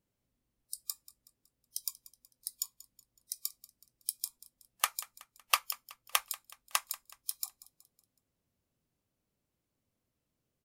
Mouse clicks sound
clicking, sound, Mouse, clicks